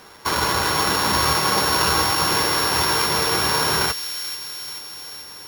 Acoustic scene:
restroom